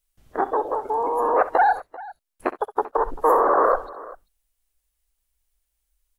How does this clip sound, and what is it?
Chicken Cluck Soft
A chicken softly clucking as it inspects the audio recorder.
chicken, cluck, clucking, farm, hen